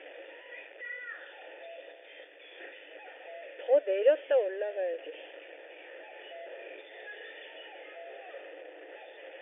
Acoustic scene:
park